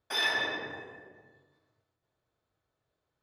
A short and clear glass breaking sound that nearly makes a note.